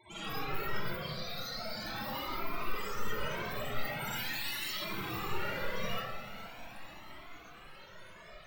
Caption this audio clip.
Bear James Park
Set up my Zoom H4n between a river and a stream on a Spring morning in June.